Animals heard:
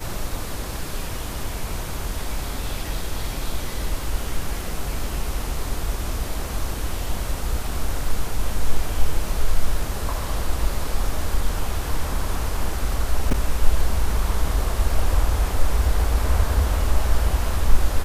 Ovenbird